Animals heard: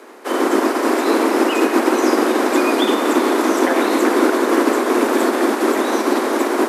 Gray Catbird